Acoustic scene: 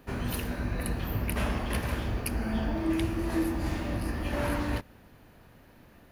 restaurant